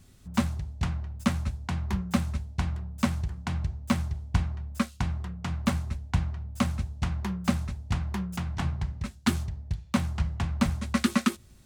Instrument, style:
drum kit, rock